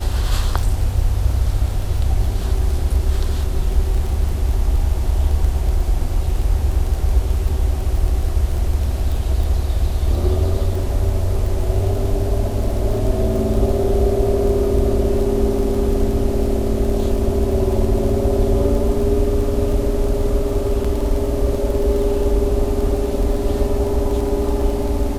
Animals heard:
Ovenbird, Red-eyed Vireo